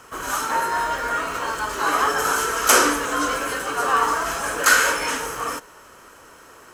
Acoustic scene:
cafe